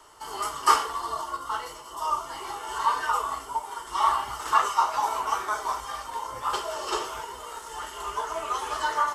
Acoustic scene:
crowded indoor